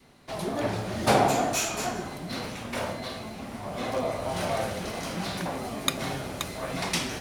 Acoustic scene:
restaurant